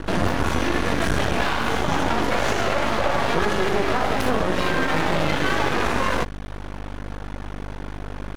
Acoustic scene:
crowded indoor